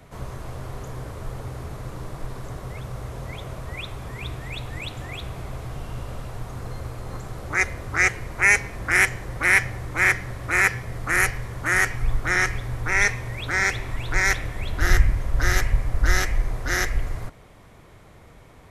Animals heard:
Mallard, Northern Cardinal